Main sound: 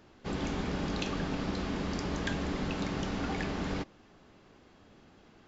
pump